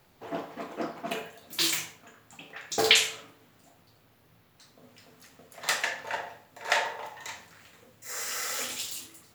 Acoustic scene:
restroom